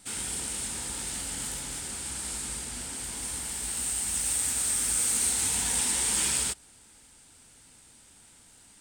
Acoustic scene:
street